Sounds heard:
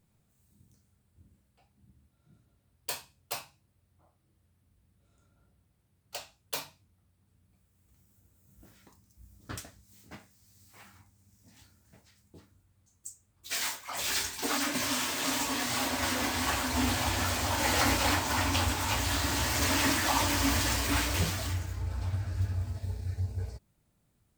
footsteps, light switch, running water